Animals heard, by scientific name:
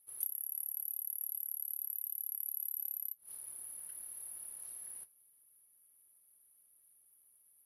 Cyphoderris monstrosa